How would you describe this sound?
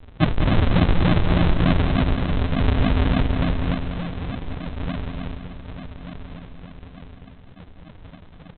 Bowed electic guitar - F5(b7, 9) chord (2)
Electric guitar played with a violin bow playing a F5(b7, 9) or Fm9(omit b3) chord
soundscape, guitar, string, orchestral, reverb, spacey, bow, chord, electric, violin, bowed, huge